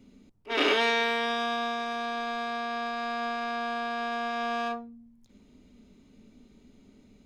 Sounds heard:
bowed string instrument, musical instrument, music